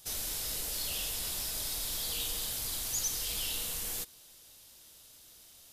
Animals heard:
Black-capped Chickadee, Black-throated Blue Warbler, Red-eyed Vireo